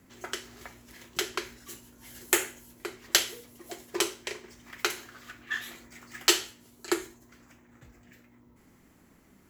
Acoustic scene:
kitchen